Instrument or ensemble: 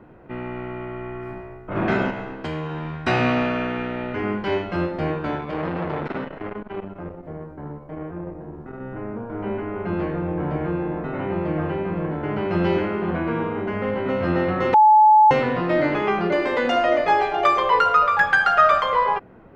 solo piano